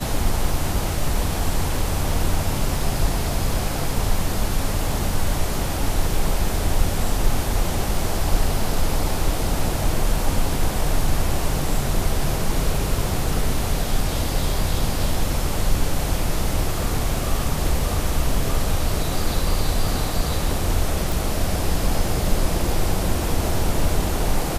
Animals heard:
Dark-eyed Junco, Ovenbird